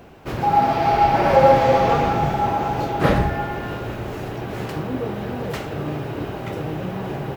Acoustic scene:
subway